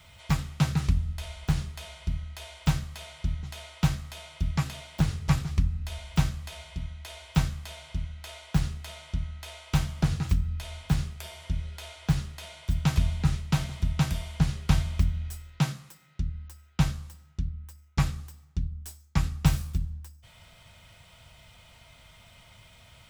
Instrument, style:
drum kit, rock